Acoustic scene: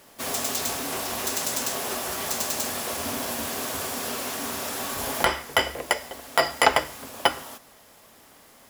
kitchen